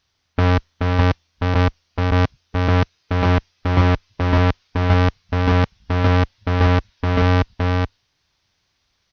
Sounds from a Korg Monotron Duo.